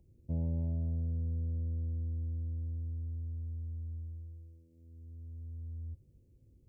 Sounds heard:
bass guitar, guitar, plucked string instrument, musical instrument, music